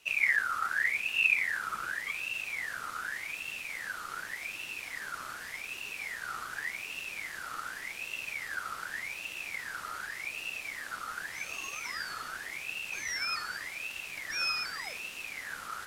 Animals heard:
Gray Hawk